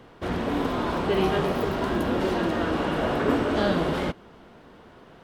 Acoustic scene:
crowded indoor